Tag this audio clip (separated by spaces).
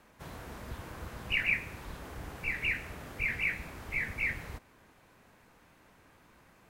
mockingbird recording field